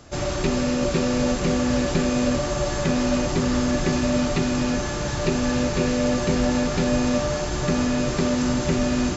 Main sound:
slide rail